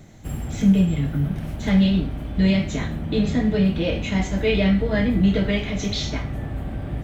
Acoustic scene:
bus